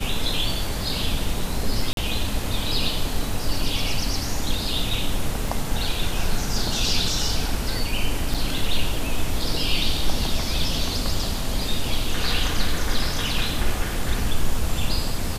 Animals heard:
Black-throated Blue Warbler, Chestnut-sided Warbler, Eastern Wood pewee, Golden-crowned Kinglet, Ovenbird, Red-eyed Vireo